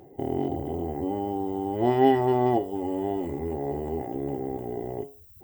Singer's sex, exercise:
male, arpeggios